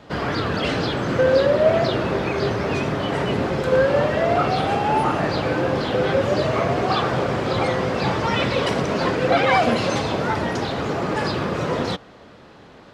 Set of recordings made for the postproduction of "Picnic", upcoming short movie by young argentinian film maker Vanvelvet.
ambience, barcelona, ciutadella-park, exterior, mono, urban, walla